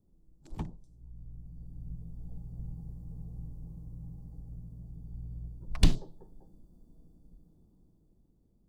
fridge door close 01
closing a fridge door